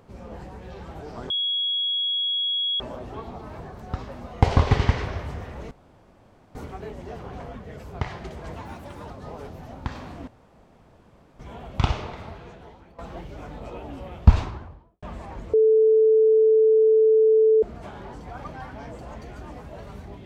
STE-014 minden beergarden battle behind
stereo field recording at minden near the weser riverside during the "250 years battle of minden" festival. sitting in a beergarden, the martial historical event staged in background. event recorded with zoom h2. no postproduction.
detonations, voices, canon, minden, field-recording, beergarden